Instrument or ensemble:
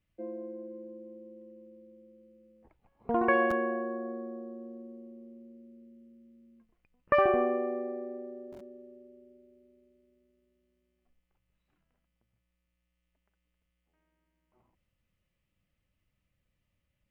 electric guitar